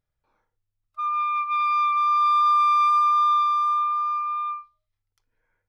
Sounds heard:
wind instrument and woodwind instrument, musical instrument, music